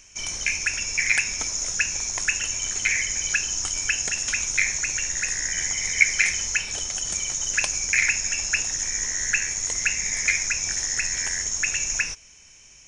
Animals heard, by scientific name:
Leptodactylus podicipinus, Pithecopus azureus